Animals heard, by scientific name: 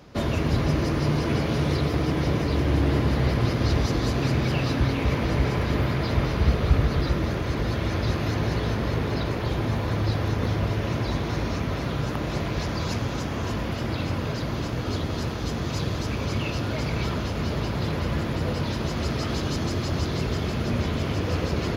Cryptotympana takasagona